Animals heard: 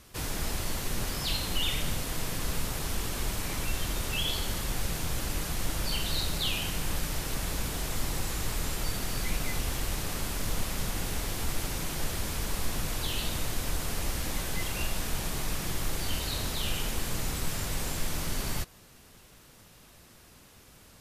Black-throated Green Warbler, Blackburnian Warbler, Blue-headed Vireo, Swainson's Thrush